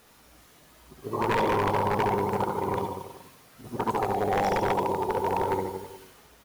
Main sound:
throat clearing